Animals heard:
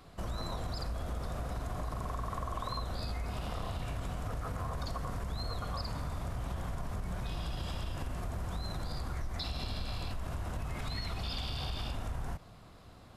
Eastern Phoebe, Red-winged Blackbird